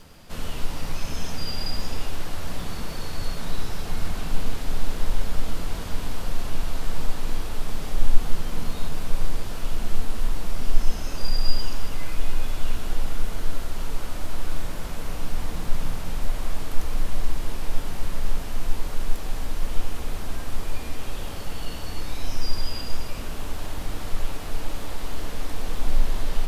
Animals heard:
Black-throated Green Warbler, Hermit Thrush, Scarlet Tanager